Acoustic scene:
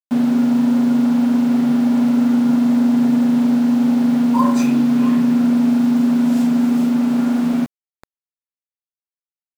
elevator